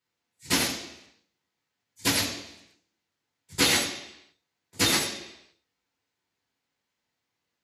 drop bag of coins